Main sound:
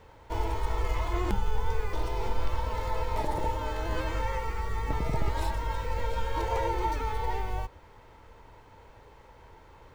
mosquito